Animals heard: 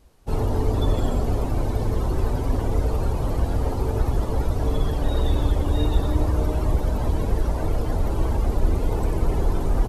Blue Jay